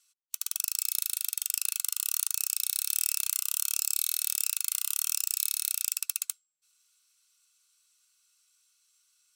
Angel Fly Fish Reel Slow Wind 1
Hardy Angel fly fishing reel winding in slowly